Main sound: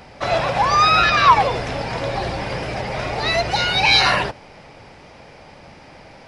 truck